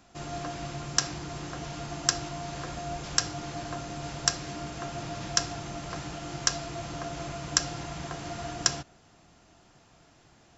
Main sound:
valve